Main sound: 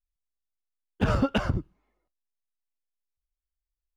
cough